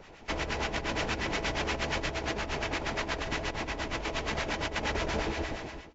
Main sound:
fan